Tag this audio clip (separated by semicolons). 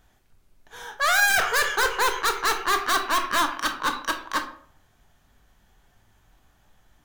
female; giggle; laugh; laughing; laughter; woman